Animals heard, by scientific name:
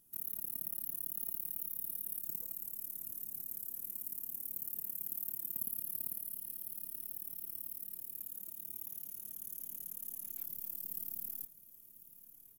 Polysarcus denticauda